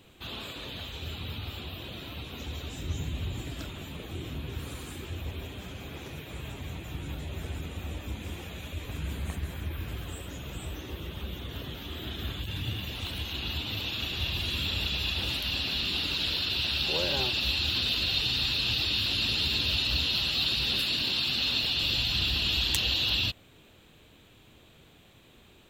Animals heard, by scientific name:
Henicopsaltria eydouxii